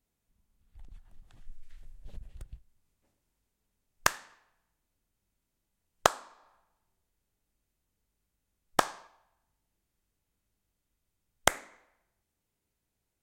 Fingersnaps and claps recorded in a medium room with a bit of reverb. Recorded with Pocketrack cx
sound, reverb, clap, finger, snap, fingersnap, hands, snapping